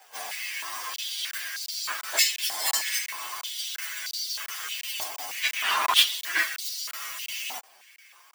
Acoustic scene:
kitchen